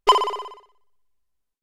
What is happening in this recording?
Analog Synth 01 D#
This sound is part of a pack of analog synthesizer one-note-shots.
It was made with the analog synthesizer MicroBrute from Arturia and was recorded and edited with Sony Sound Forge Pro. The sound is based on a triangle wave, bandpass-filtered and (as can be seen and heard) pitch modulated with an pulse wave LFO.
I've left the sound dry, so you can apply effects on your own taste.
This sound is in note D#.
modulated, electronic, synth, effect, analog-synth, analog, fx, one-shot, pitch, lfo, synthesizer